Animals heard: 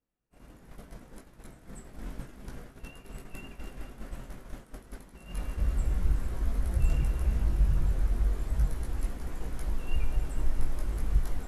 Tufted Titmouse